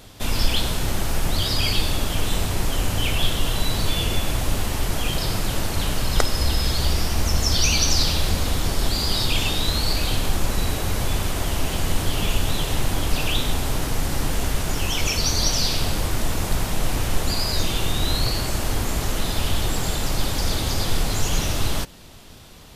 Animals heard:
Black-capped Chickadee, Black-throated Green Warbler, Chestnut-sided Warbler, Eastern Wood pewee, Ovenbird, Red-eyed Vireo